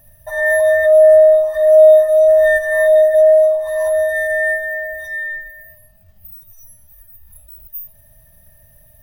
Tono Corto agudo 13sec
bohemia glass glasses wine flute violin jangle tinkle clank cling clang clink chink ring
clang, glass, jangle, clink, glasses, cling, wine, flute, bohemia, violin, tinkle, ring, chink, clank